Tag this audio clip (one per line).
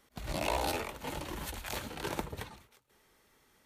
card
carton
box
cardboard
fast
rub
drum
board
break
pack
foley
package
card-board
natural
slow
eat
handle